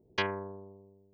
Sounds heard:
guitar, plucked string instrument, musical instrument, music